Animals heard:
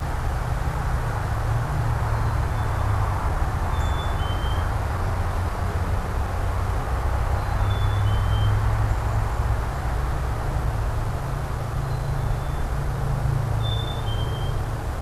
Black-capped Chickadee